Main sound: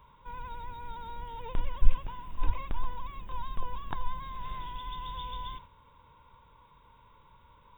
mosquito